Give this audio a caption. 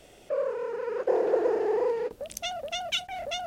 Our cat can make funny noises when she's happy. She meows and purrs at the same time it seems. I put all the sound snippets after one another.